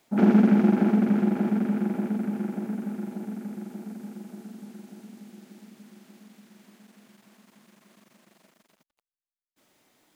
EFX Snare 2
A dry snare with effects.
1-shot, drum, effects, snare